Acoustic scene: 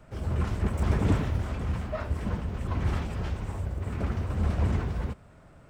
bus